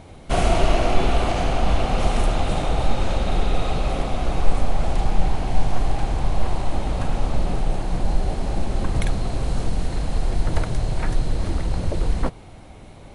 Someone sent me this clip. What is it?
Subway in Washington DC from inside
Subway station in Washington DC. Made in underground station.
subway-undergroung, subway